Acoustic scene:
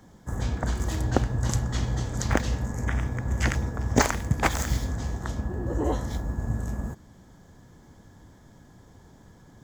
park